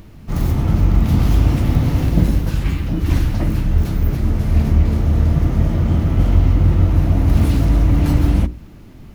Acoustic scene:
bus